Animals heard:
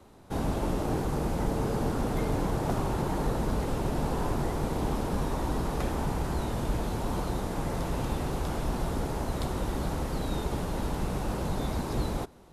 Red-winged Blackbird